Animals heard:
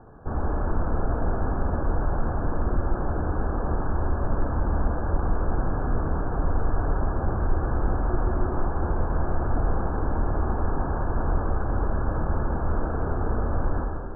Hermit Thrush, Ovenbird, Red-eyed Vireo